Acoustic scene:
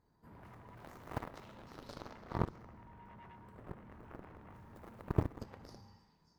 car